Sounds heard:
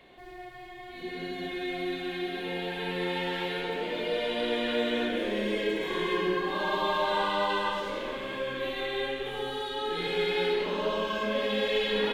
singing, musical instrument, human voice, music